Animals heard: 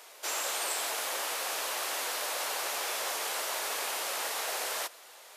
Black-throated Blue Warbler